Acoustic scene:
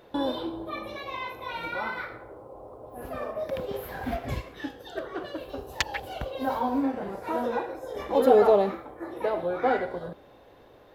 crowded indoor